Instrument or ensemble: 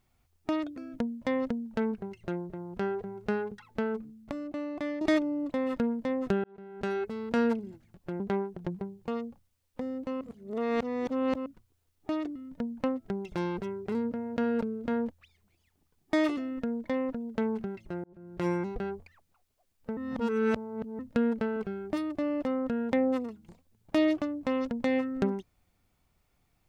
acoustic guitar